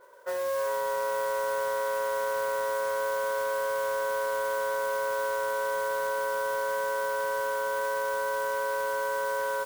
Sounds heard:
wind instrument and woodwind instrument, musical instrument, music